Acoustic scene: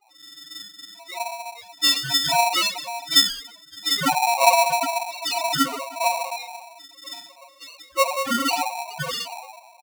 kitchen